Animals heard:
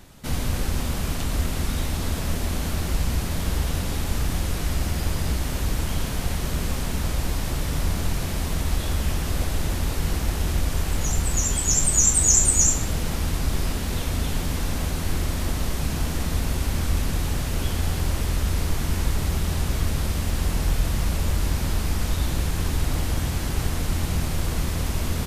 Black-and-white Warbler, Black-throated Green Warbler, Blue-headed Vireo